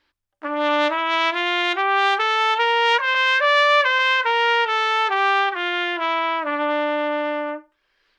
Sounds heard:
trumpet, brass instrument, musical instrument, music